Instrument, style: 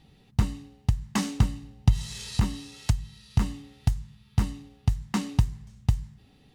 drum kit, rock